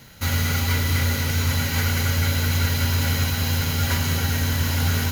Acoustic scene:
restroom